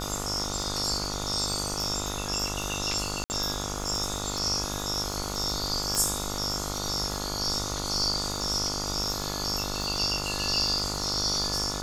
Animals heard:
Little Tinamou